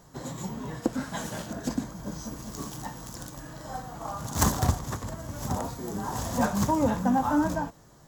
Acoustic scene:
restaurant